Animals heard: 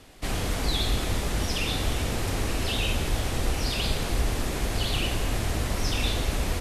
Red-eyed Vireo